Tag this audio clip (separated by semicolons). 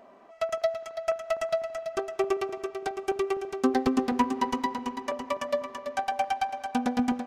electronica; acid; dance; synth; trance